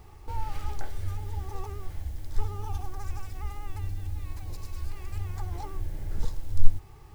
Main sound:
mosquito